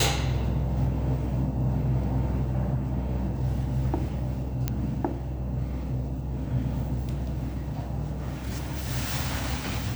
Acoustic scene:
elevator